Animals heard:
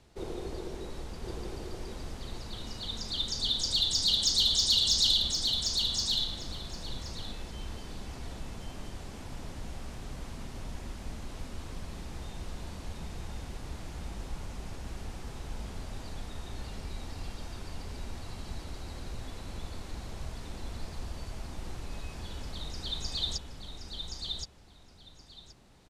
Black-throated Blue Warbler, Hermit Thrush, Ovenbird, Pileated Woodpecker, Winter Wren